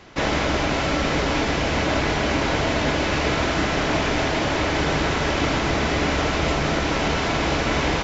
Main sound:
fan